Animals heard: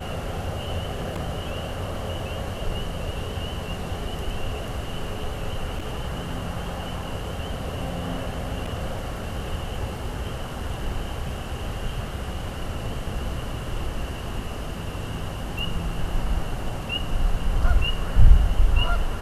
Canada Goose